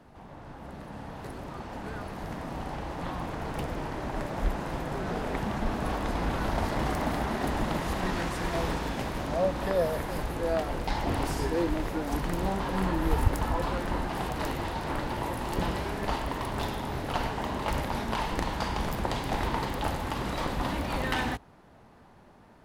Pague, Staro Mesto, City Center part.2
Prague city center recorded with Zoom H-1 on 21th December 2013.
praha, mesto, december, noise, markt, voice, prag, old, prague, city, atmosphere, staro, conversation, ambiance, town, tourists, ambience, walking, ambient, christmas, people, field-recording, center, street